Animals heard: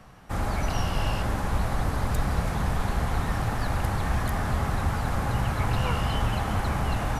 American Goldfinch, Baltimore Oriole, Red-winged Blackbird